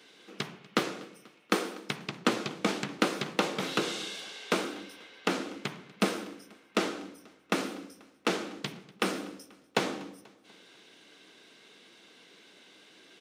Midnight Drum 88bpm
Slow heavy rock drums 88bpm. good slow rock jams. Drums with add congos
88bpmm, congo, heavy, rock, Slow